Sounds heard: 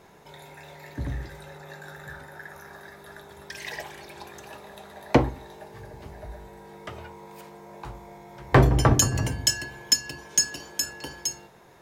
coffee machine, cutlery dishes, running water